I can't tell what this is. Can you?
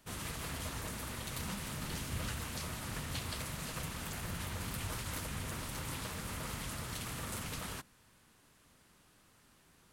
Thunderstorm Rain 1
Storm from my balcony.
storm, rain, thunderstorm, Thunder, lightning